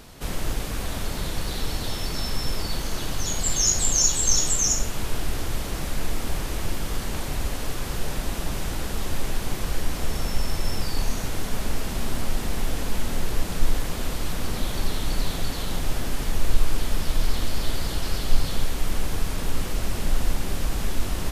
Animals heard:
Black-and-white Warbler, Black-throated Green Warbler, Ovenbird